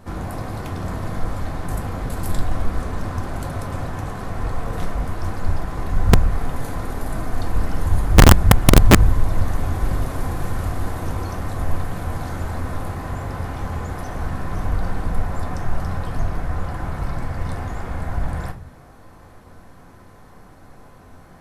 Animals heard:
Black-capped Chickadee